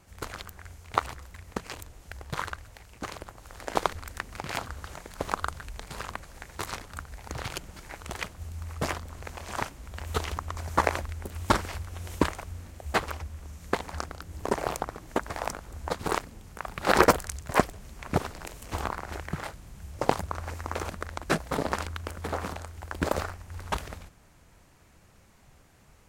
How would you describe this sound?
Footsteps in the desert
Walking in the desert or on dirt 4 versions: normal, slow and insecure, slow, normal insecure to quick stepping.
Recorded on a MixPre6 with LOM Uši microphones.